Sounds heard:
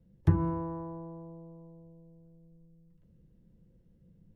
bowed string instrument, musical instrument, music